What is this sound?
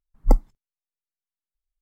stone footstep 4
Footsteps on stone recorded with a Zoom Recorder